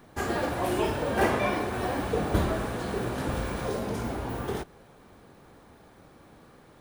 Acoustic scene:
cafe